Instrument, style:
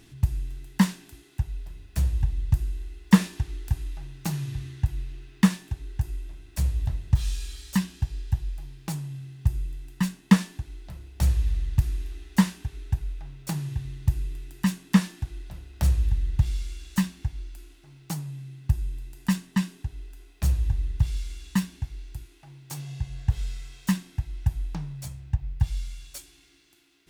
drum kit, soul